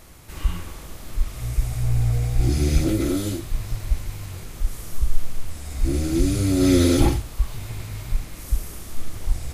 3/8/2011 - Fifth day
Night ambience in Albergue Acuario (Santiago de Compostela, Galicia, Spain). This sound (and the next one, Snoring Symphony part 3) are the second and third movements of the Snoring symphony of Camino de Santiago (and we would say one of the most representative sounds of the Camino).
This final part features much more calmed snores with a lot of breath (air).
The recording was made with a Zoom H4n. Like the recording of the first snoring symphony, there is a lot of background noise due to the low mic-recording level. We really need to get better in recording snoring symphonies!